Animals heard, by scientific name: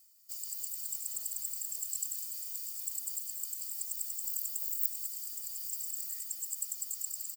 Decticus albifrons